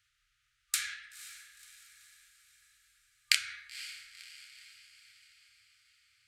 Coathanger on metal cage1
A metal coat hanger striking the cage of a fan but with lower recording sensitivity
clang, dong, metallic, ringing